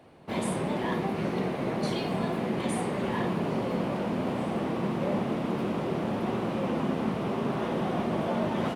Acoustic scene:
subway